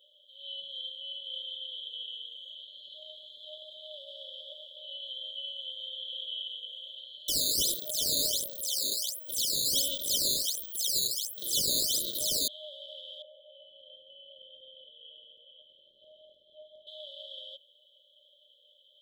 Dark Medieval Female Background Vocal - Bbmin - 110bpm
background, cinematic, dark, eerie, emotional, female, girl, hip-hop, hiphop, medieval, rap, scary, serious, spooky, trap, trippy, vocal, voice, vox, woman